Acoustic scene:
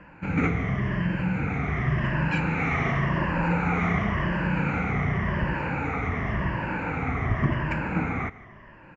street